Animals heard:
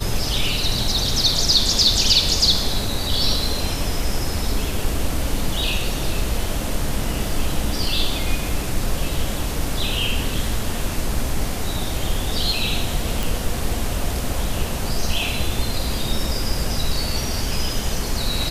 Eastern Wood pewee, Ovenbird, Red-eyed Vireo, Winter Wren